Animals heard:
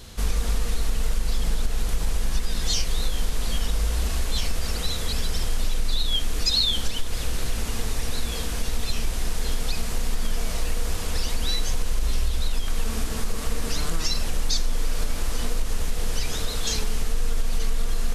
Hawaii Amakihi